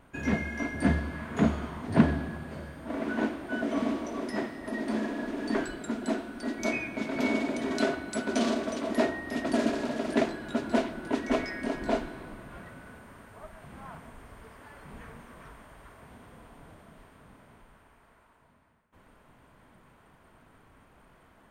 marching band carnival cologne 2
Marching band passing by in front of my apartment during carnival in the city of Cologne, Germany.
cologne, carnival, parade, karneval, marching-band